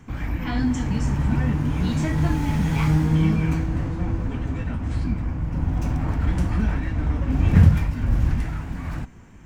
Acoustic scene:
bus